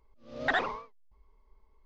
Short tape derived noise.